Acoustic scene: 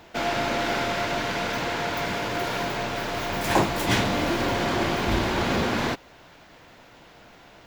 subway